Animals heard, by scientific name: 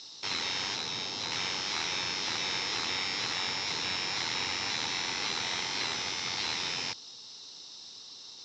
Megatibicen dealbatus